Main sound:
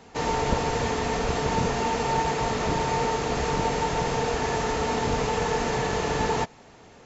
fan